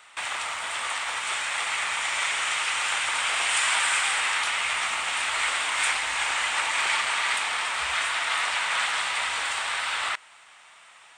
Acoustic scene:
street